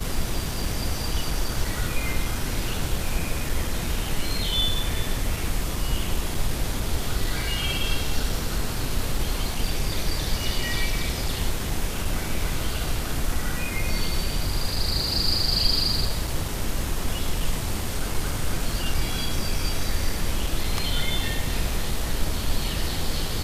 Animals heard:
American Crow, Ovenbird, Pine Warbler, Red-eyed Vireo, Rose-breasted Grosbeak, Wood Thrush, Yellow-rumped Warbler